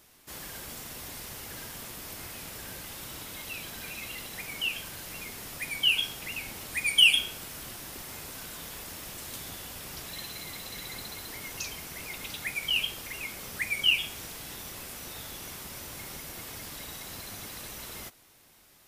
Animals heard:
African Thrush, Red-faced Crombec, White-browed Robin-Chat